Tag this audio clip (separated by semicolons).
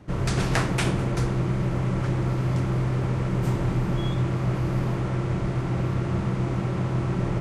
ambiance; field-recording